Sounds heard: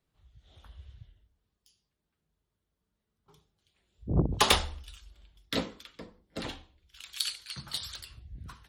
door open close, footsteps, keychain